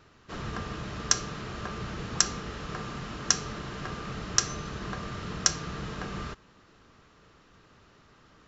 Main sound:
valve